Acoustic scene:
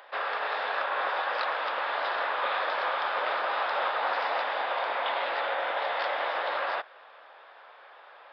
residential area